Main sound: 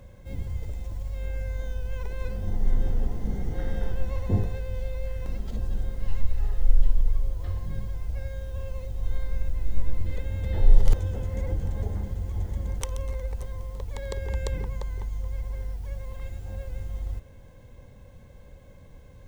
mosquito